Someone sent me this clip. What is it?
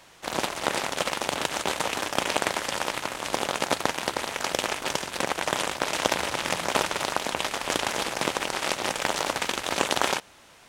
Rain is falling on an umbrella.